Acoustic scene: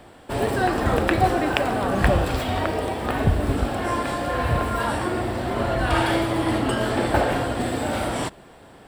crowded indoor